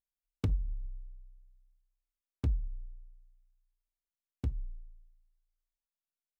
Four variations of the kick drum, high to low intensity.
bass-drum, bassdrum, kick, kick-drum